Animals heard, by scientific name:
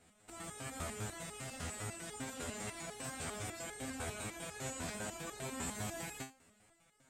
Platypleura kaempferi